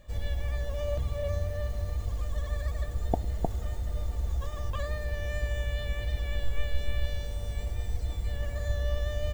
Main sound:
mosquito